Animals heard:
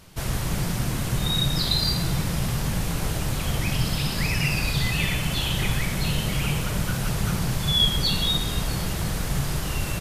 Black-headed Grosbeak, Hermit Thrush, Orange-crowned Warbler